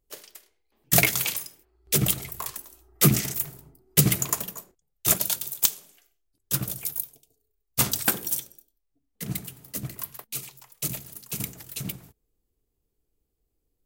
Breaking Ice
breaking the refrigerator ice with a knife
bottle, break, clang, container, crack, crash, freeze, hit, ice, iron, nail, noise, percs, rubbish, sticks, stone, strike, wood